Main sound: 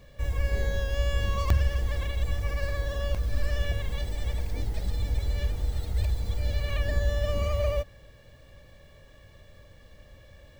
mosquito